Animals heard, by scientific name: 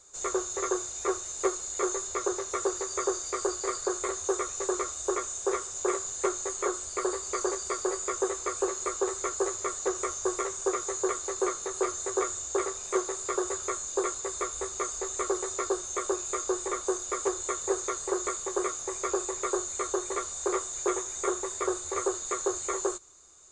Boana faber